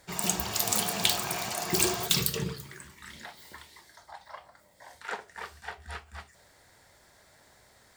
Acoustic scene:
restroom